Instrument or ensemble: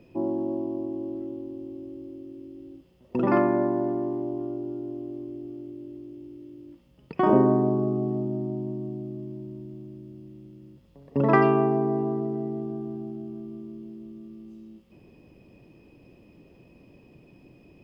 electric guitar